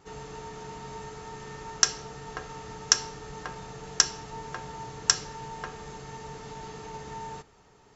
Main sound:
valve